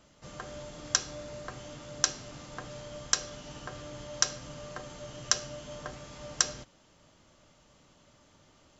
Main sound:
valve